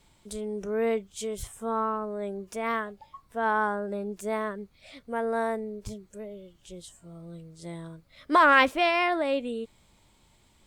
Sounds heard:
singing, human voice